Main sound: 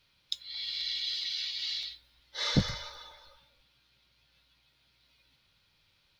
sigh